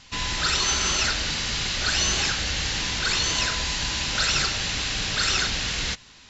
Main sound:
slide rail